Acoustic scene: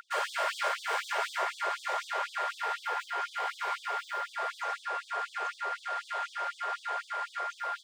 street